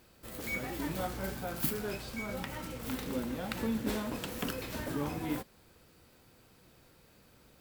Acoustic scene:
crowded indoor